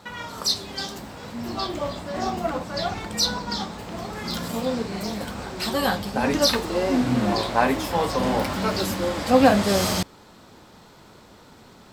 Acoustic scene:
restaurant